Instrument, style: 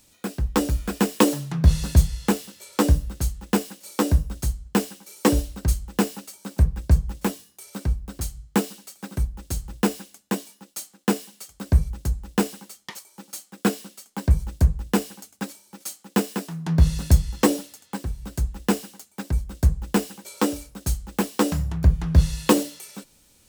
drum kit, rock